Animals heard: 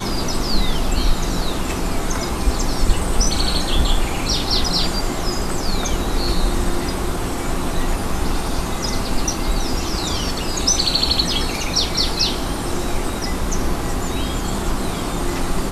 House Wren, Rufous-collared Sparrow